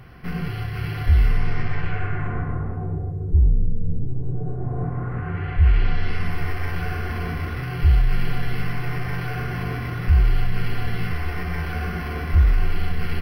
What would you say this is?
Space Port 3
Cool sound created on an old Korg NX5R sound module.
Scifi, Spooky